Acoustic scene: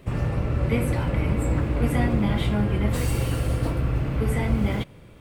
subway